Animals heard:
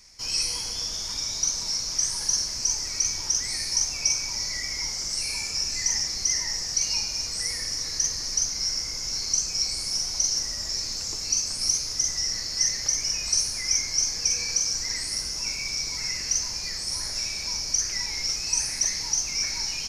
Black-tailed Trogon, Buff-breasted Wren, Dusky-throated Antshrike, Gray-fronted Dove, Hauxwell's Thrush, Long-billed Woodcreeper, Paradise Tanager, Plumbeous Pigeon